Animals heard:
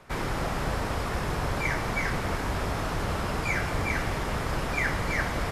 Black-chested Jay